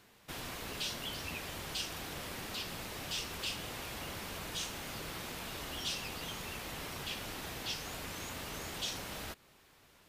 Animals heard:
Mocking Cliff-Chat